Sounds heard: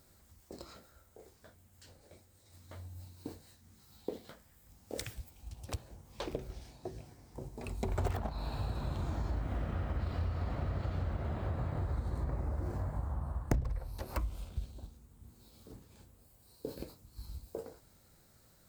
footsteps, window open close